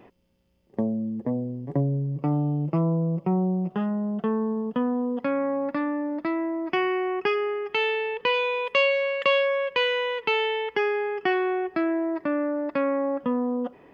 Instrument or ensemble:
electric guitar